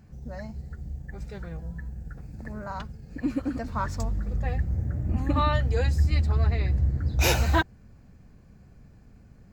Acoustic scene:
car